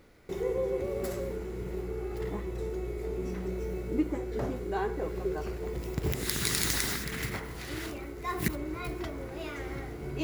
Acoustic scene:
restaurant